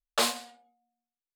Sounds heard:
snare drum, drum, percussion, musical instrument, music